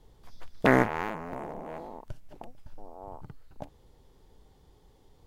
some high quality farting sounds recorded with Tascam DR-07x